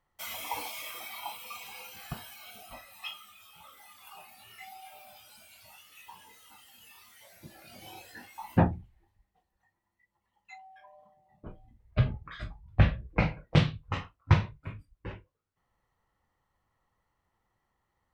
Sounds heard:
bell ringing, footsteps, running water